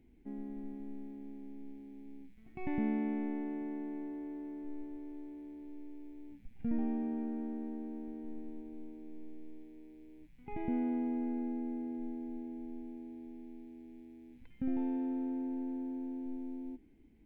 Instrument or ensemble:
electric guitar